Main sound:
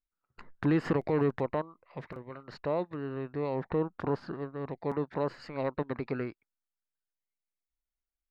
laughter